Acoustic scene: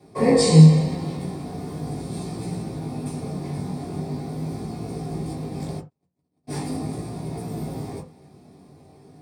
subway station